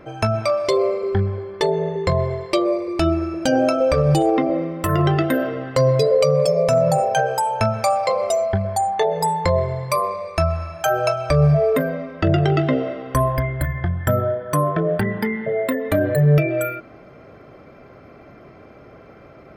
A loop from a Classical piece I composed for my Grandchildren Alice and Alexander. It is how I remember the feeling of that first fresh snowfall in upstate New York.
130, BPM, C, Classical, C-Major, loop, major, percussive